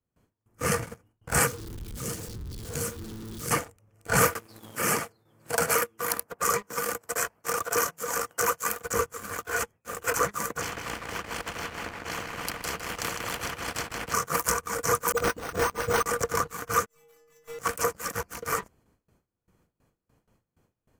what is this
Sawing a piece of wood with a hand saw.